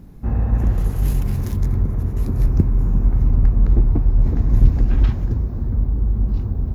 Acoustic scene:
car